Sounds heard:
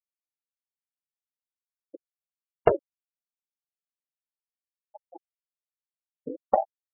drawer open or close, domestic sounds and home sounds